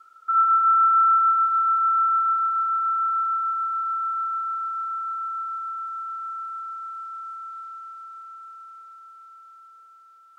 barn chime3
Individual wind chime sound
Recorded on Zoom H4n
windchimes, magical, bells, chimes